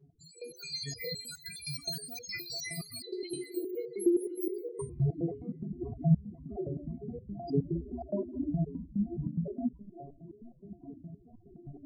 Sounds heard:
footsteps, running water